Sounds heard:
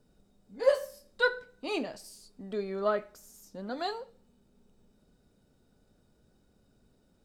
female speech and woman speaking, yell, speech, human voice, shout